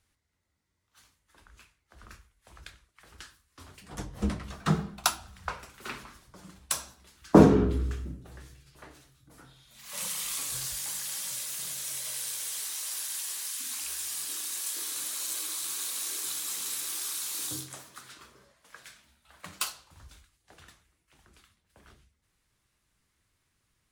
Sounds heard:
door open close, footsteps, light switch, running water